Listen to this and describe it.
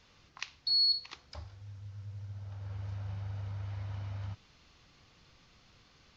air conditioner turn on
turning on an air conditioner
air, cooler, machine, noise, turn